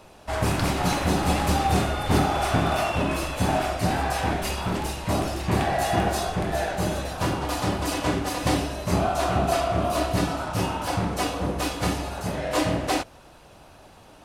TRATADA190127 0793 organoizada uuuuuu
Radio Talk - Stadium - Recording - Soccer - Ambience
Stadium, Talk, Recording, Radio, Ambience, Soccer